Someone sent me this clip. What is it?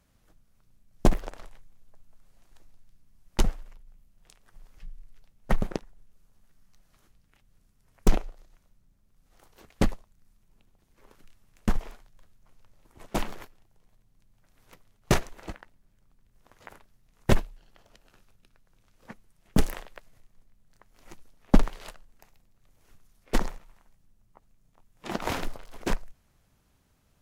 footsteps boots gravel dirt quick but separated
dirt, footsteps, boots, gravel, quick